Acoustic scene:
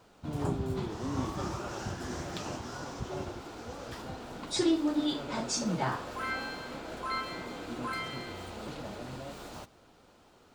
subway